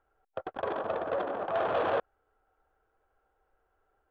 Glitch effect made with FL Studio.
2021.